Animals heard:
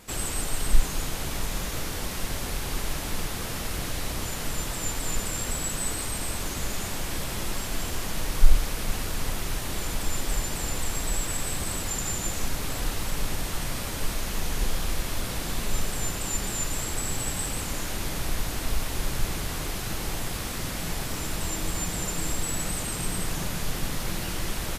Golden-crowned Kinglet